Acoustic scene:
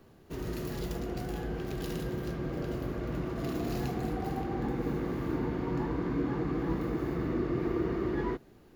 subway